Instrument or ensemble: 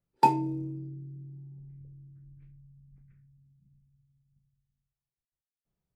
kalimba